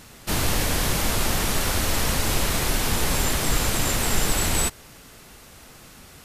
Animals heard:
Golden-crowned Kinglet